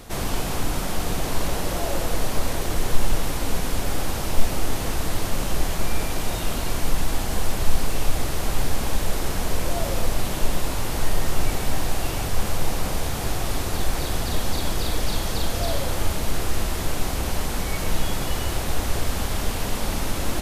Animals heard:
Hermit Thrush, Ovenbird